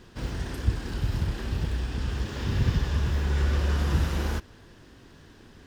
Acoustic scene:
residential area